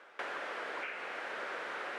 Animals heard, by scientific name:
Barbitistes serricauda